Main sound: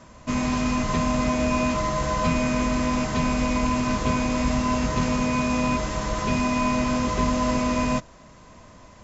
slide rail